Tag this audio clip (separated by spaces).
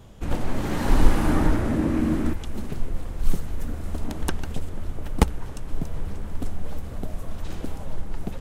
soundwalk orsi milan massobrio isola